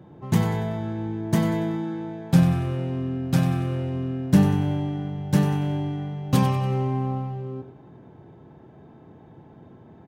This is my first guitar sample! i hope you like it!
So, i did not record this, but made it on garage band. i first used my keyboard to input raw notes and finalized and put them into order later on. Also, the recording consists into 3 pieces. Chords(Low), Mid-range notes(Mid), and 2 notes together(high) and i put them all three together. Listen, and i hope you like this! :D